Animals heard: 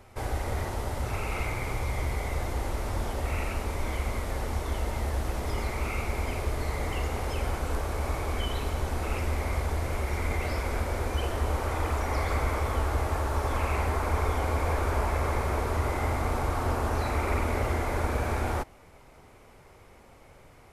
unidentified bird